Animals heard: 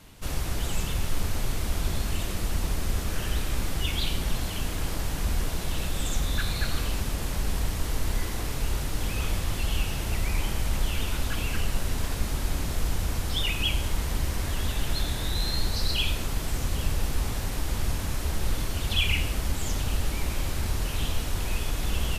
American Robin, Black-throated Blue Warbler, Eastern Wood pewee, Red-eyed Vireo, Scarlet Tanager